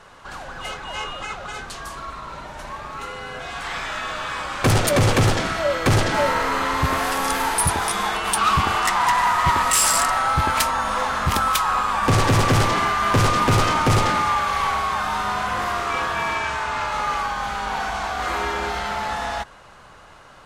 A collection of free sounds that have been mashed together in audacity to create this brutal killing scene